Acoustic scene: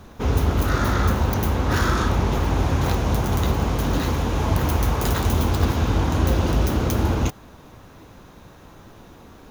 residential area